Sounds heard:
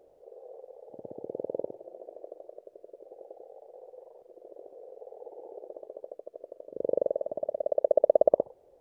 frog, wild animals, animal